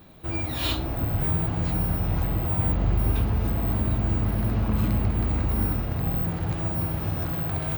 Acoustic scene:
bus